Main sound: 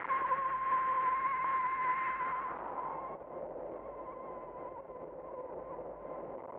mosquito